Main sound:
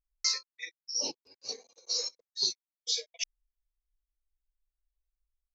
sniff